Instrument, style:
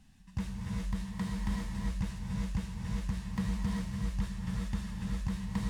drum kit, rock